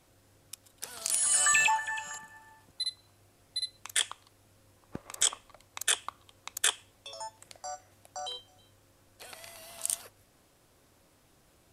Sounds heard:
camera, mechanisms